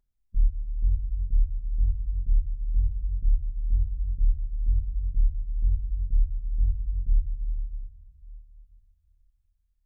experimental techno sounds,production
techno, loop, produccion, bass, sintetizador